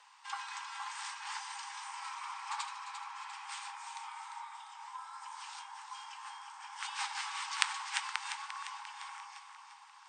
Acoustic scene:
car